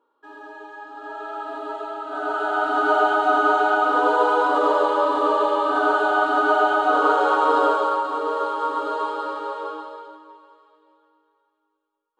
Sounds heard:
singing, musical instrument, human voice, music